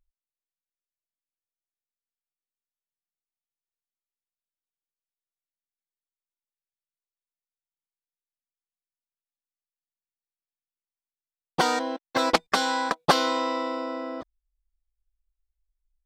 Song1 GUITAR Fa 4:4 80bpms
80, beat, blues, bpm, Fa, Guitar, HearHear, loop, rythm